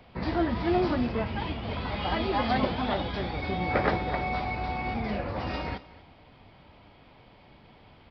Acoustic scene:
crowded indoor